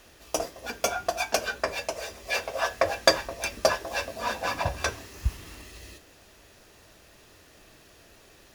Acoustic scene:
kitchen